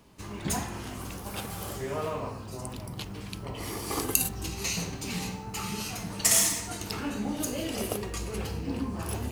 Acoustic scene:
restaurant